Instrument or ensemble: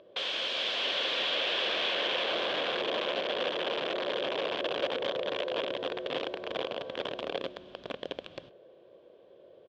clash cymbals